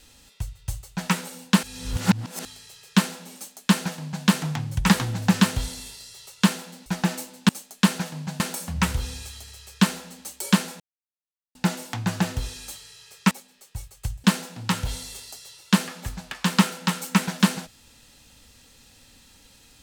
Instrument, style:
drum kit, rock